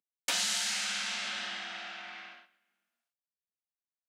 crash - china cymbal 1
Istanbul 18" Agop Signature China Cymbal (AGCH18-1012815P),
Audix Fusion F15 Cymbal Condenser Mic